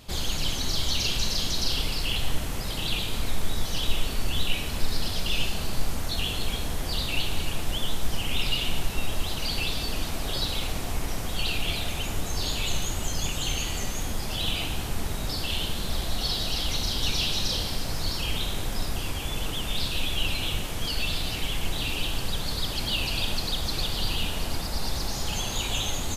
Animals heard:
Black-and-white Warbler, Black-throated Blue Warbler, Ovenbird, Red-eyed Vireo, Scarlet Tanager, Veery